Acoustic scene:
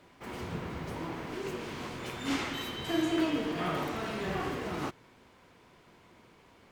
subway station